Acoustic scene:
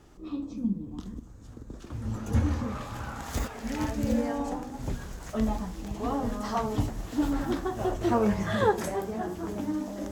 elevator